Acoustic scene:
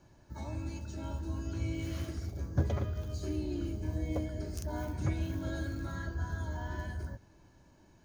car